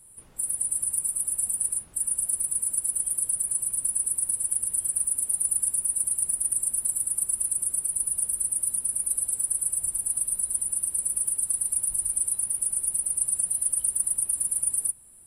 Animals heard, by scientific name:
Tettigonia viridissima